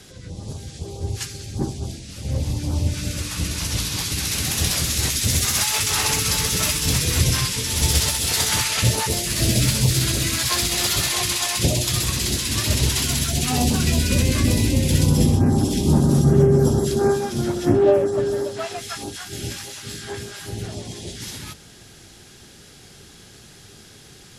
maquinas vs gavilan o paloma
la maquina vs el hombre
machine, music, abstract